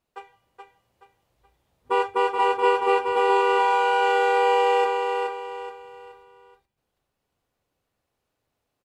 Car Horn Irritated driver stuck in traffic
Car horn honking like a guy stuck in traffic (which I know all too well). two versions of irritation.
Recorded using a Audio Technica AT891R with a Scarlett Solo preamp then cleaned up using Izotope RX8 advanced to remove some ambient noise.
You may use as much as you want for whatever you want.
Hope it helps!
beep, car, cars, fi, field-recording, honk, honking, horn, traffic